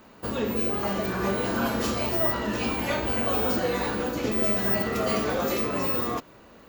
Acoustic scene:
cafe